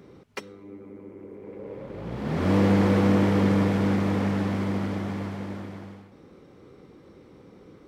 electric lawn-mower startup
An electric lawnmower starting up
lawnmower, mower, start, startup